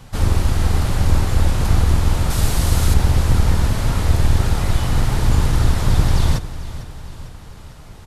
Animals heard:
Ovenbird